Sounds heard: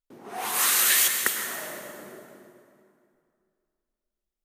whoosh and swoosh and swish